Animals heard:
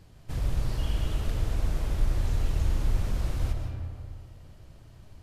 Red-eyed Vireo